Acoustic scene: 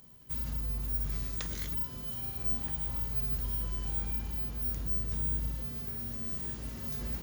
bus